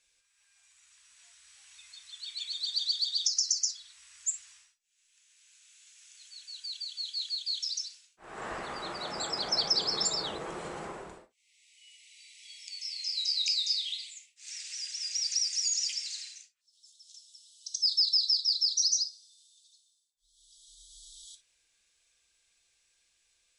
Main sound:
bird chirp